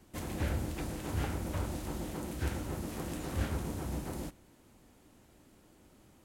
Höyrylaiva, höyrykone, käynnistys / A steamboat, built in 1912, steam engine starts and stops in an engine room
Höyrykone käyntiin konehuoneessa, käyntiä ja pysähdys. Rakenettu Pietarissa v. 1912.
Paikka/Place: Suomi / Finland / Pori, Reposaari
Aika/Date: 13.06.1983
Boat, Boating, Field-Recording, Finland, Laivat, Merenkulku, Shipping, Soundfx